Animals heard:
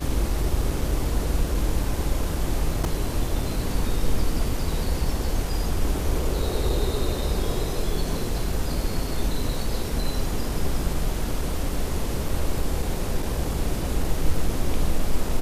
Winter Wren